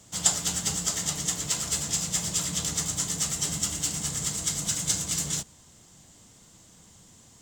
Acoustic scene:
restroom